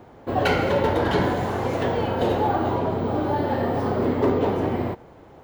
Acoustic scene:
cafe